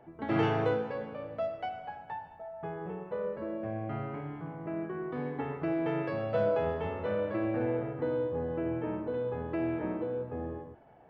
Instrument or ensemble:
solo piano